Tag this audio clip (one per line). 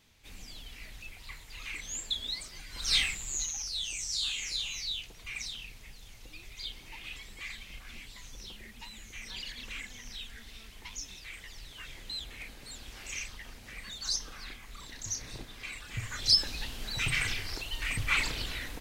ambiance
autumn
birds
nature
pond